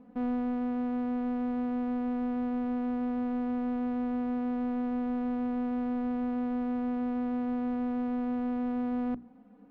Transistor Organ Violin - B3
Sample of an old combo organ set to its "Violin" setting.
Recorded with a DI-Box and a RME Babyface using Cubase.
Have fun!
strings, electronic-organ, 70s, sample, combo-organ, transistor-organ, vintage